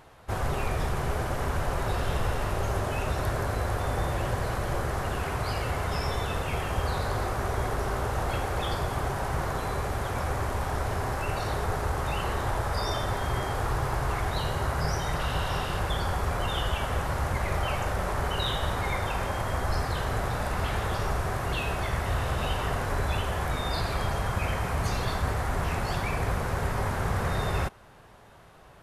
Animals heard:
Gray Catbird